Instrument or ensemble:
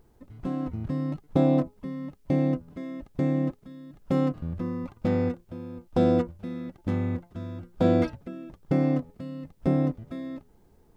acoustic guitar